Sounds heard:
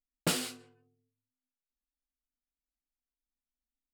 snare drum, drum, percussion, musical instrument, music